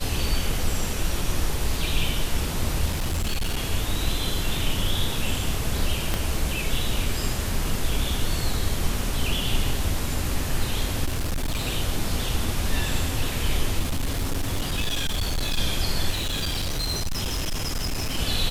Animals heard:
Black-throated Blue Warbler, Blue Jay, Eastern Wood pewee, Red-eyed Vireo, Winter Wren